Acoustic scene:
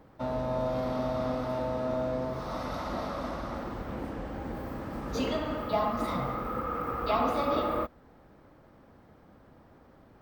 subway station